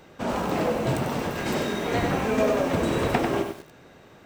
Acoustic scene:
subway station